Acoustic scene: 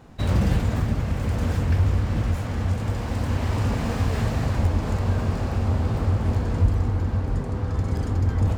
bus